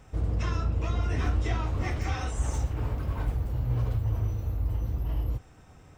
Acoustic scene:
bus